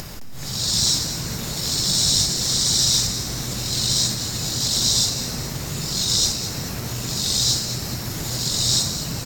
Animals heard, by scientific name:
Neotibicen robinsonianus